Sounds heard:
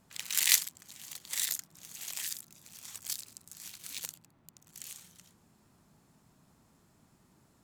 chewing and mastication